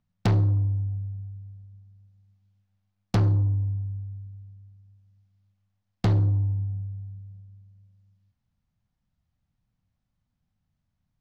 Ganon Mid Tom Drum
Mid tom drum hit with ringing EQ'd out